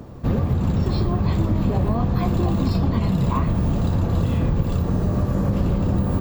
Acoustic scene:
bus